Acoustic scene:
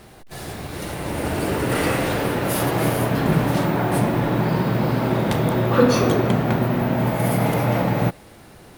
elevator